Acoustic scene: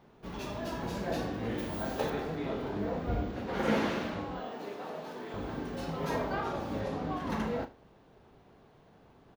cafe